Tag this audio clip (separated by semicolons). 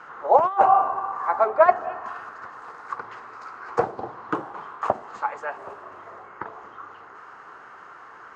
football; soccer